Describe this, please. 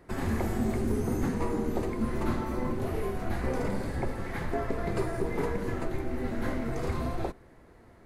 Going to Sands Casino in Macao
Field Recording for the Digital Audio Recording and Production Systems class at the University of Saint Joseph - Macao, China.
The Students conducting the recording session were: Inah Quejano; Sazuki Sou; Rebeca Ng; André Cortesão; Rui da Silva
bell, Casino, Celebrating, field-recording, Games, Macao, machines, ring, Roulette, slot, soundscape